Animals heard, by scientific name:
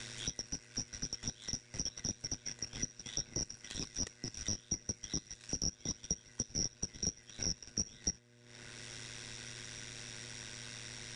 Physalaemus cuvieri, Sphaenorhynchus surdus